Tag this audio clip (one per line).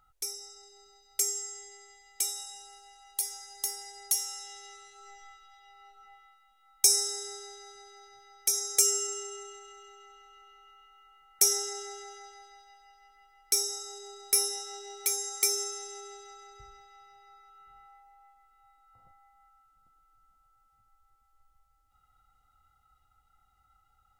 Sound
Nottbowl
Korea